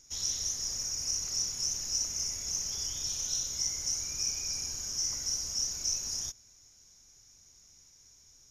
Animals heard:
Dusky-capped Flycatcher, Dusky-capped Greenlet, Hauxwell's Thrush